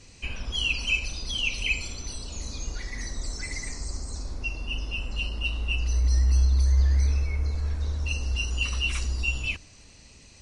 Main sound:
bird chirp